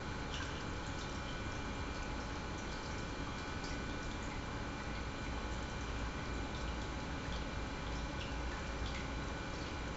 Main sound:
pump